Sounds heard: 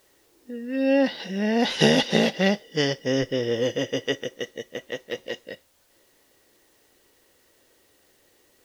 laughter, human voice